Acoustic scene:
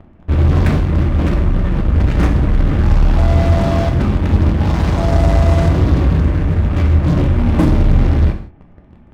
bus